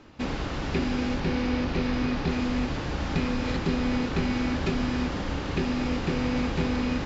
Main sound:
slide rail